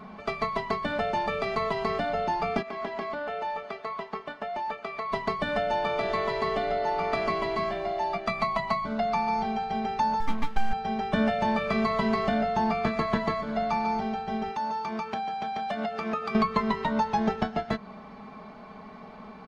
Composed by myself with noteflight